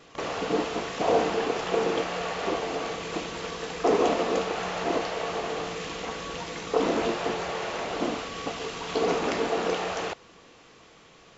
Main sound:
pump